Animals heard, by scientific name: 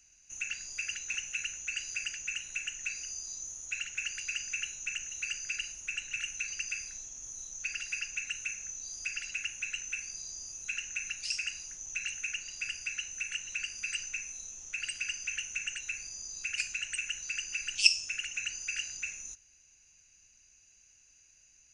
Dendropsophus minutus, Leptodactylus podicipinus